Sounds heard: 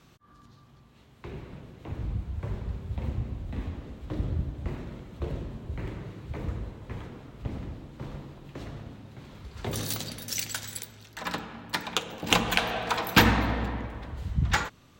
door open close, footsteps, keychain